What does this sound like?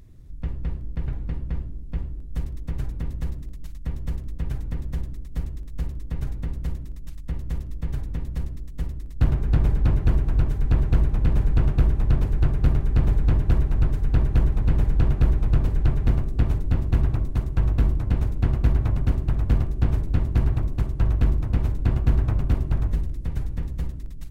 Music made 100% on LMMS Studio. Instruments: Brushes, bassdrum acoustic, tons.
I had to redo the music, because the first version had the volume of badly regulated instruments. I hope this time is better.